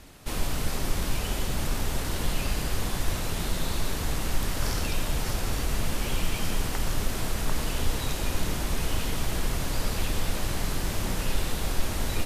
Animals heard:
Red-eyed Vireo